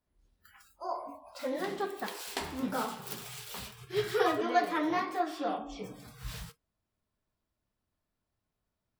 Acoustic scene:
elevator